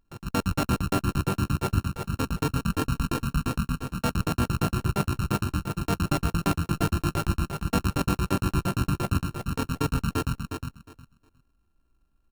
Lov37gate2
gated pad 2
gated, pad, texture